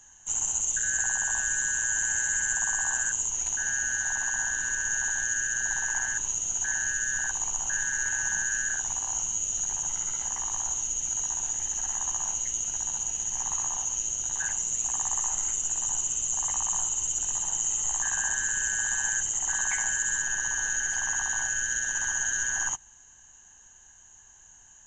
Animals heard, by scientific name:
Leptodactylus fuscus, Phyllomedusa sauvagii, Pithecopus azureus